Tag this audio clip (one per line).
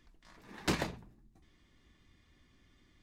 car
crash
hit